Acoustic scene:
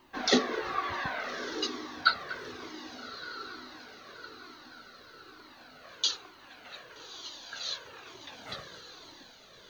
elevator